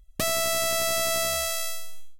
Basic impulse wave 1 E5
This sample is part of the "Basic impulse wave 1" sample pack. It is a
multisample to import into your favourite sampler. It is a basic
impulse waveform with some strange aliasing effects in the higher
frequencies. In the sample pack there are 16 samples evenly spread
across 5 octaves (C1 till C6). The note in the sample name (C, E or G#)
doesindicate the pitch of the sound. The sound was created with a
Theremin emulation ensemble from the user library of Reaktor. After that normalising and fades were applied within Cubase SX.